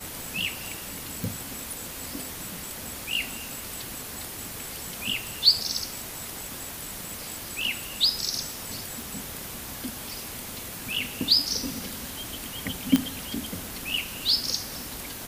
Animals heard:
Red-backed Scrub-Robin